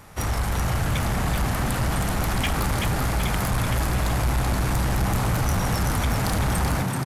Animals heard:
Red-winged Blackbird